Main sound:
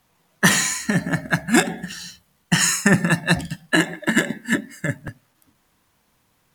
laughter